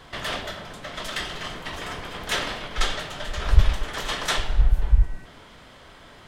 Sound for a spaceship or Prison.
abstract, prison, ship, space